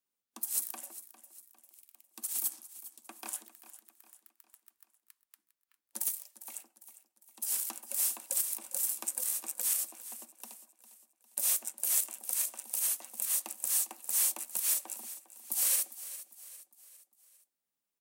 sprayer watering plant
water sprayer sound effect
"Instrument" - cheap sprayer
recorded ... by phone :P (xiaomi A2 litle)
Edited in Audacity.
watering, splash, water, sprayer